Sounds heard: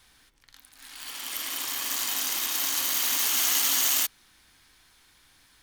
rattle (instrument), percussion, musical instrument, music